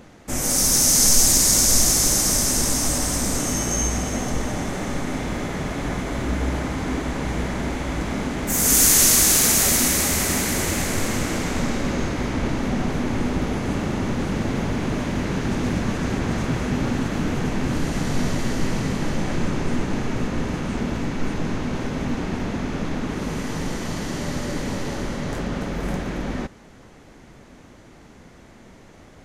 Recorded with an iPhone 4 with Tascam stereo condenser mike, waiting for my train to Paris at the Liège Guillemins train station. We hear the size of the space at first then a passenger announcement and eventually trains letting off compressed air, trains arriving and departing and more announcements. Finally, some passengers passing by can be heard speaking.
announcement, arrival, Big, departure, hall, information, passenger, reverb, Station, train